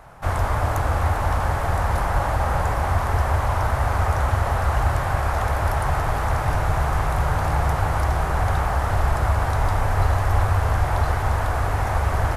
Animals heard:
Red-winged Blackbird